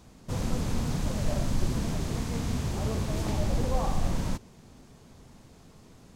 tokyo park at dusk
A small park in Higashi-Koenji, Tokyo at dusk. There are some university aged kids drinking and smoking in the background. I wanted to record the fountain sound as well, but the fountain had already been turned off. You can hear some bird, rustling of the wind in the trees and traffic in the distance. Recorded with a pair of mics at 120 degrees.
ambience, background, birds, cityscape, dusk, field-recording, garden, japan, japanese, japanese-language, park, people, public-park, tokyo, traffic, trees